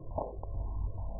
Made for the dare 19, human beatbox dare. this sound is some sort of percussion, made with my mouth.